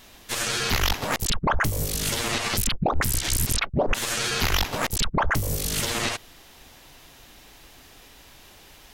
Custom programmed granular synthesis sampling instrument
bass, electro, electronic, experimental, glitch, granular, growl, processed, synth, wobble